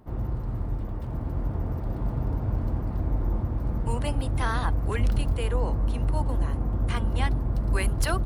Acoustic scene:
car